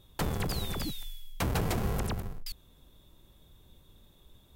20140316 attackloop 120BPM 4 4 Analog 1 Kit ConstructionKit HardWeirdElectronicNoises07
This loop is an element form the mixdown sample proposals 20140316_attackloop_120BPM_4/4_Analog_1_Kit_ConstructionKit_mixdown1 and 20140316_attackloop_120BPM_4/4_Analog_1_Kit_ConstructionKit_mixdown2. It is an hard and weird electronic loop with noises which was created with the Waldorf Attack VST Drum Synth. The kit used was Analog 1 Kit and the loop was created using Cubase 7.5. Various processing tools were used to create some variations as well as mastering using iZotope Ozone 5.
120BPM, ConstructionKit, dance, electro, electronic, loop, percussion, rhythmic